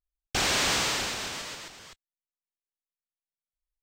8-bit long slide
A video game sound effect made with Famitracker that could sound like an object sliding along the ground
game, long, move, old, retro, slide, swish, swoosh, video